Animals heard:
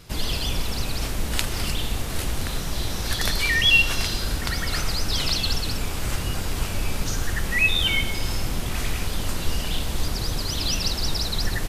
American Robin, Black-and-white Warbler, Chestnut-sided Warbler, Ovenbird, Red-eyed Vireo, Wood Thrush